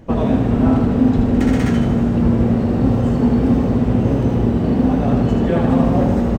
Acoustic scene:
subway